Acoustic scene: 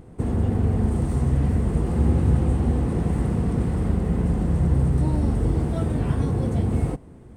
bus